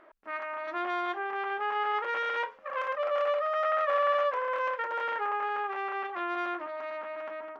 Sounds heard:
trumpet, brass instrument, musical instrument, music